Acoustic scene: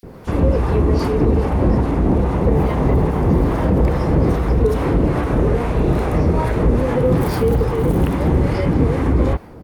subway